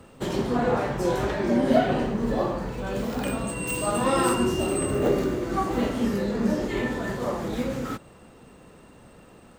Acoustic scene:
cafe